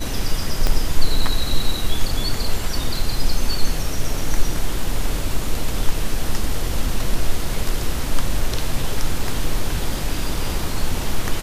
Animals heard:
Black-throated Green Warbler, Winter Wren